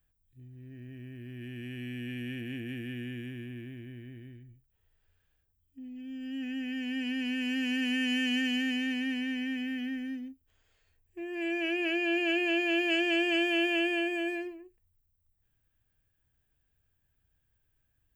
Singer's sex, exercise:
male, long tones